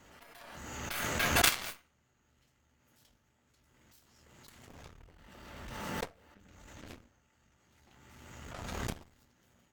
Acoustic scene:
kitchen